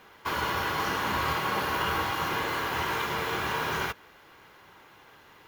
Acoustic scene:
restroom